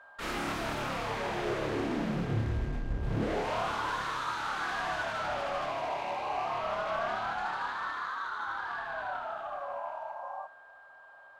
awful scraping v18o
An awful scraping that disappears with a diffuse whirring sound. Special effect for movies and games.
awful, brake, dreadful, hard, metallic, noise, pitched, scrape, scratch, screech, sharp, terrible, whirr